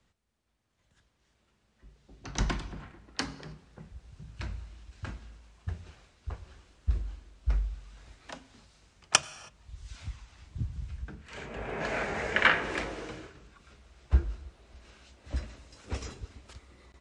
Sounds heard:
door open close, footsteps, light switch